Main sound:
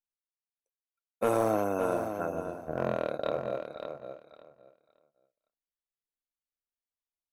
sigh